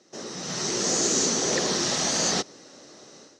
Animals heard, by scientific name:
Magicicada cassini